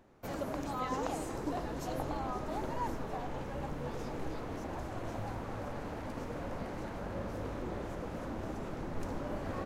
Ambience sounds recorded near the Wrocław's Town Hall.